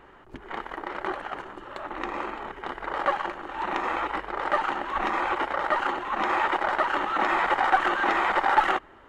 I found a busted-up See-N-Say in a thrift shop in LA. The trigger doesn't work, but the arrow spins just fine and makes a weird sound. Here are a bunch of them!
recorded on 28 July 2010 with a Zoom H4. No processing, no EQ, no nothing!